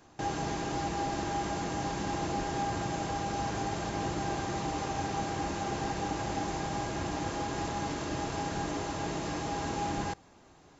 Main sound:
fan